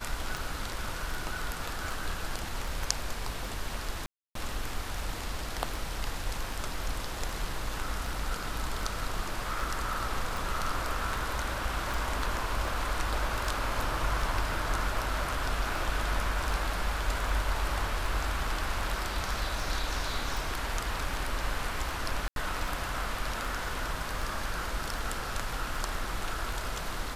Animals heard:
American Crow, Ovenbird